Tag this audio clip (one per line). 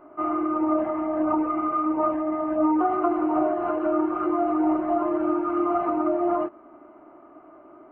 Synth
Logic
Sculpture